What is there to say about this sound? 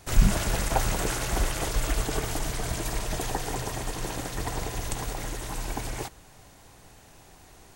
Egg drop soup being prepared. Egg is cracked, followed by cooking and sizzling sound.
egg-drop, cooking, egg